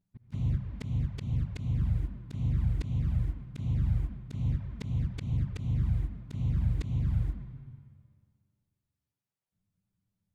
FORF Drum Main Theme Perkusja 01
drums, percussion, percussion-loop